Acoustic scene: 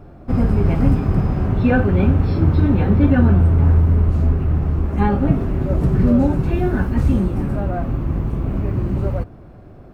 bus